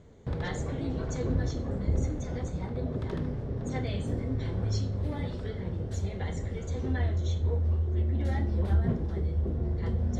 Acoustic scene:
bus